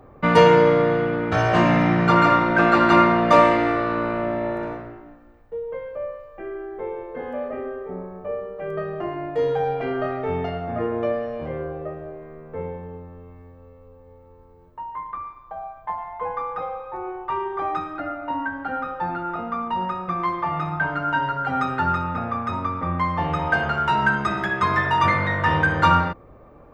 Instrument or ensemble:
solo piano